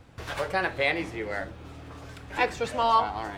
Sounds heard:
conversation, speech, human voice